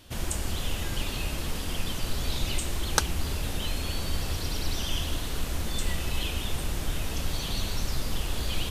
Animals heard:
Black-throated Blue Warbler, Chestnut-sided Warbler, Eastern Chipmunk, Eastern Wood pewee, Red-eyed Vireo